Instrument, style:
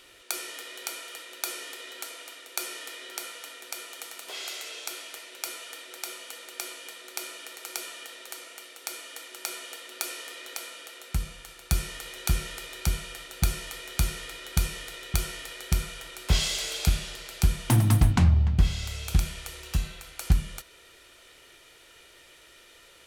drum kit, jazz